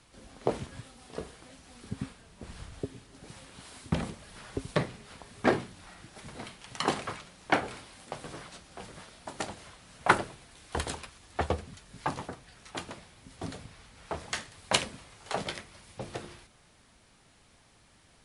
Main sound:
footsteps